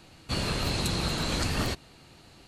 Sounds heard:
chirp and tweet, bird vocalization and bird call and bird song, bird, wild animals, animal